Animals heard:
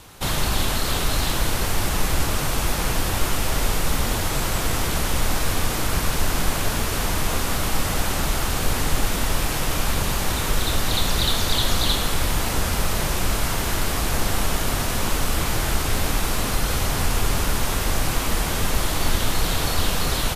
Blackburnian Warbler, Ovenbird